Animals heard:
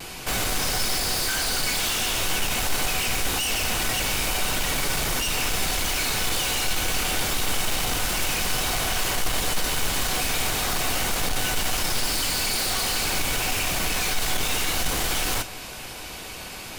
American Robin, Eastern Wood pewee, Pine Warbler, Red-winged Blackbird, Wood Thrush